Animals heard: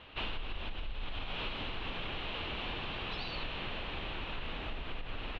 Hawaii Amakihi